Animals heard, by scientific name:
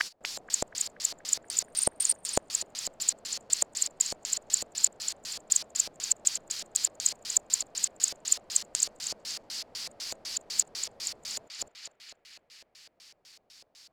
Decticus albifrons